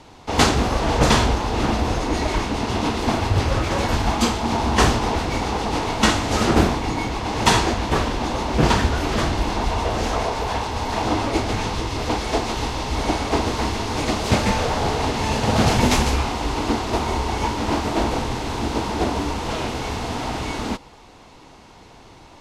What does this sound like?
Thailand passenger train between cars train moving, start, stop (1st half good track movement with loud metal creaks, 2nd half bassier less with track movement)
between, cars, field-recording, moving, passenger, Thailand, train